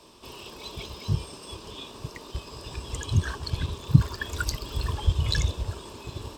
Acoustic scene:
park